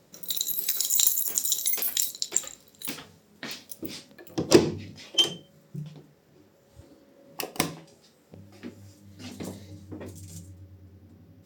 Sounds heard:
door open close, footsteps, keychain, light switch